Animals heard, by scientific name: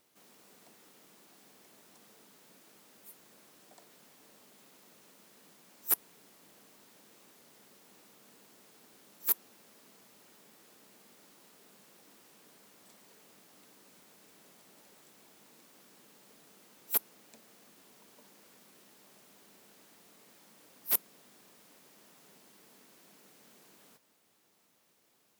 Poecilimon affinis